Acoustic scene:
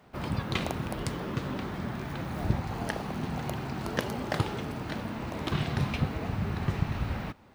residential area